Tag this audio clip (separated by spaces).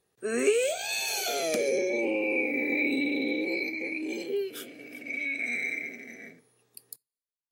scard shock o-my nada nope surprise just-no na not-that o noooooooo shoke no